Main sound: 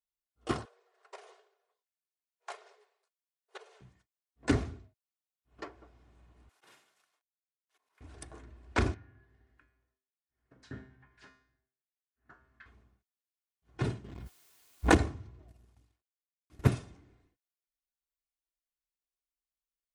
car